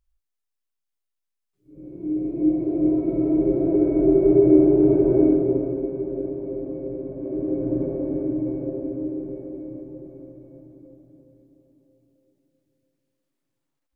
Artillery Drone Cadmium
Second set of 4 drones created by convoluting an artillery gunshot with some weird impulse responses.
Ambient, Soundscape, Drone, Space